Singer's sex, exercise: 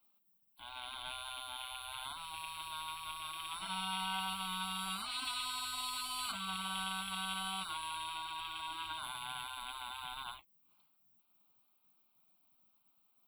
male, arpeggios